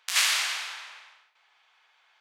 I loaded a slew of random IR files into Kontakt, played them through other IRs and into the Plate140, FairChild670, and Neve1073 plug ins off the UAD card. Then I selected 5 good hits and applied Logic's offline compression and destructive fade envelopes. I loaded them into Space Designer and it produces deep/bright/spacious reverbs.
reverb, uad, convolution